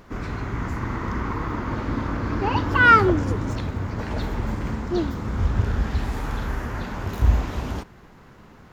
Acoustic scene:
street